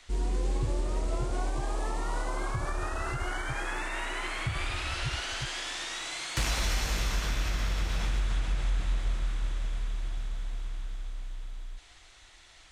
Breaking the Atmophere
A single hit cinematic sound with build
cinematic, electronic, suspense, horror, atmospheric